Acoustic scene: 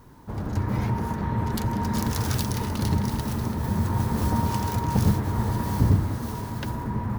car